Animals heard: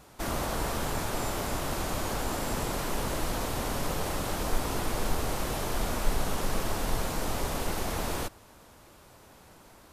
Golden-crowned Kinglet